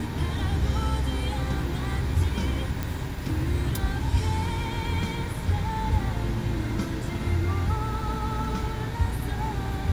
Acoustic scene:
car